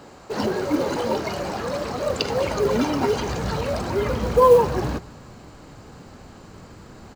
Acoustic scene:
park